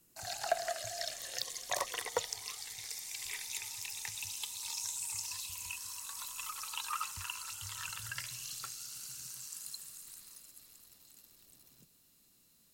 Pouring carbonated drinking water into glass. Recorded with studio condenser. Some compression added.
bottled, fizz, pouring, glass, water, fizzle, drinking, bubble